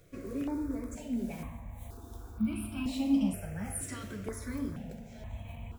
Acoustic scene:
subway station